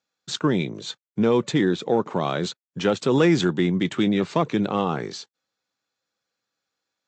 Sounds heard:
speech, human voice